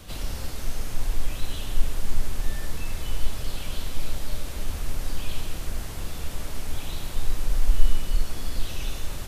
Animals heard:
Black-throated Blue Warbler, Hermit Thrush, Ovenbird, Red-eyed Vireo